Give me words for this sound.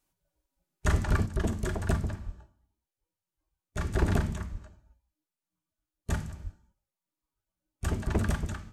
pound door
urgent door pounding, with the knocker on both sides of the door with the mic in a stationary location.
close, door, knock, pounding, urgent, wood, wooden